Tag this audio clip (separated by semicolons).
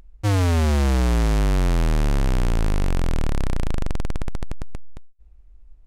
low; beep